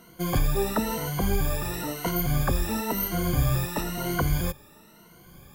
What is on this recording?
loop1 for song
long loop i mad in fl studio
fl, loops, studio, techno